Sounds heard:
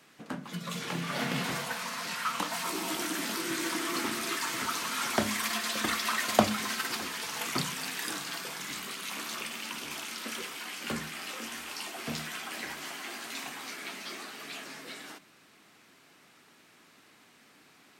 footsteps, running water, toilet flushing